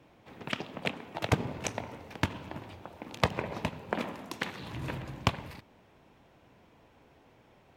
Sounds recorded from a prision.